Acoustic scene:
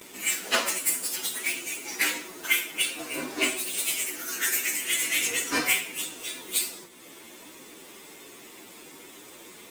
restroom